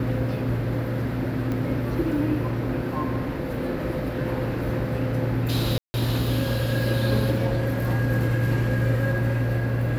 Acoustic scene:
subway station